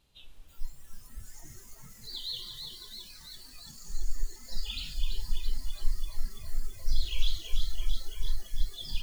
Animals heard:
Black-capped Chickadee, Red-eyed Vireo